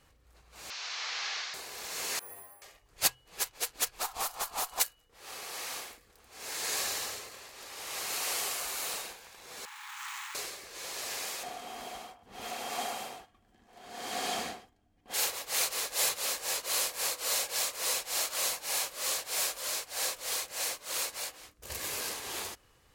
Captured using a Røde NT2000 set to its omni configuration and a Zoom H6 recorder.
Cutting and some denoising in iZotope RX7.
Recorded as part of my "One sound per day 2018"-project.
Would love to hear what you're using it for.